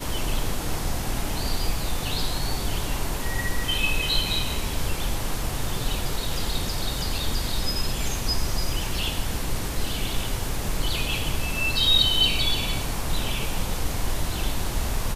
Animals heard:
Eastern Wood pewee, Hermit Thrush, Ovenbird, Red-eyed Vireo